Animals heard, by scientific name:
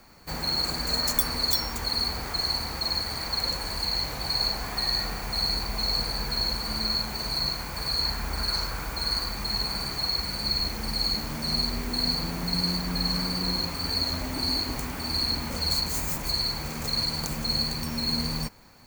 Gryllus campestris